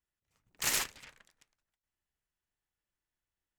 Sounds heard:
tearing